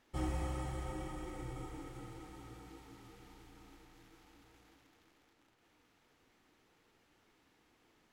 A soft chord with a metal hit
sci-fi, haunted, synth, sinister, hit, dramatic, shock, scary, suspense, horror, creepy, metal, digital, thrill, sting, terror, drama, electronic, spooky, surprise